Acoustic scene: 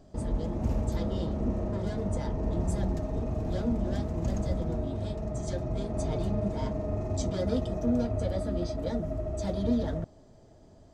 bus